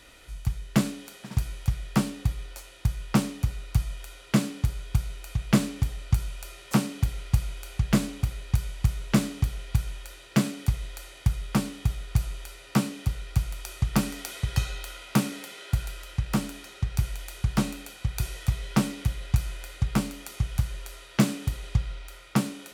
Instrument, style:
drum kit, rock